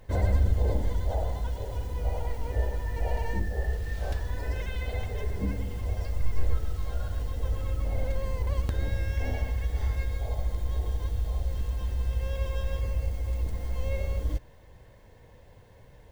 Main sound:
mosquito